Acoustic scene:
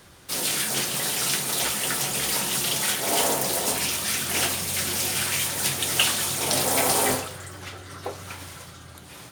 kitchen